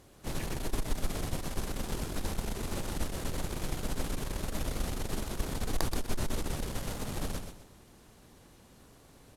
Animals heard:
Hermit Thrush